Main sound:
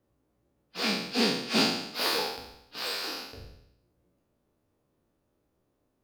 sniff